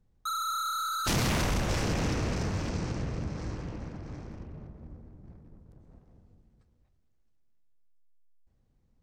Bomb Explosion / Blow Up / Blowup !
I searched and dug for some time - until I found this useful sound:
[2020-06-15].
Then I used one of the MATRIXXX-bomb explosion sounds and placed it on top of this one! I mixed these sounds to make it even more epic!
If you enjoyed the sound, please STAR, COMMENT, SPREAD THE WORD!🗣 It really helps!
anime, battle, bomb, boom, destruction, detonate, explosion, explosive, film, game, grenade, helicopter, tank, vehicle, war